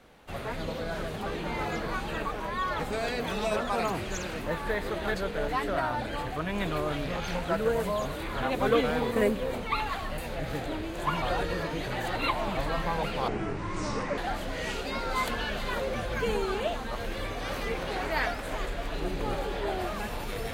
alfalfa.binaural
binaural recording of ambient in a pet street market (at hour of
maximum people density). Voices of adults, children, puppies and birds.
Recorded with Soundman OKM in-ear stereo mics plugged into iRiver iH120 / grabacion binaural del ambiente en un mercado callejero de animales a la hora en que hay mas gente. Voces de adultos y niños, cachorritos, pájaros.
ambient, sevilla, streetnoise